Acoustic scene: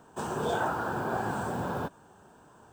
residential area